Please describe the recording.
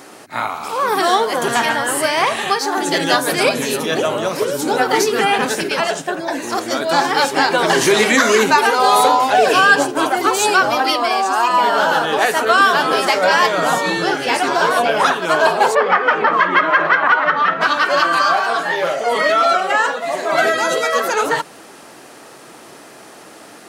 Interior vocal (French) ambiences: party on!
walla, party, vocal-ambiences